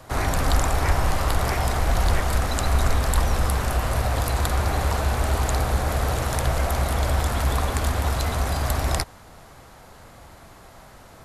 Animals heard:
Mallard